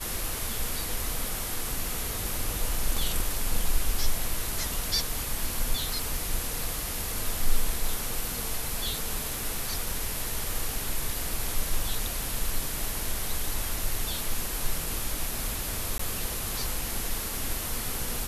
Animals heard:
Eurasian Skylark, Hawaii Amakihi